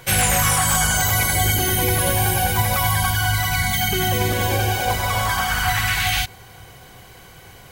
HV-TheUrgence
Like something deep in the universe coming at us. Halfway there is a dark rhythm joining the sound.
Made with Nlog PolySynth and B-step sequencer, recorded with Audio HiJack, edited with WavePad, all on a Mac Pro.
sfx, universe, soundfx